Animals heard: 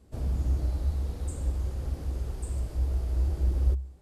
unidentified bird